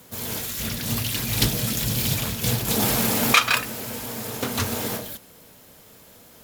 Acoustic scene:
kitchen